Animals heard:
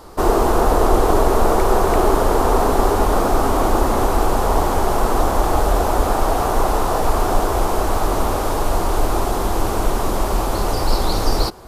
Common Yellowthroat